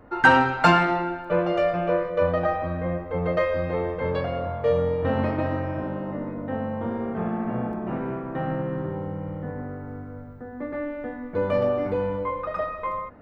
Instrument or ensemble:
solo piano